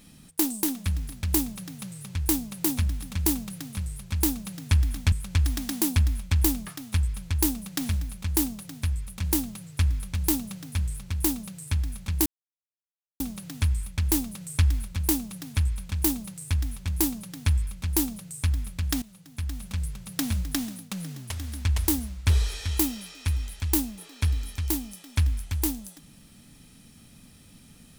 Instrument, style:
drum kit, rock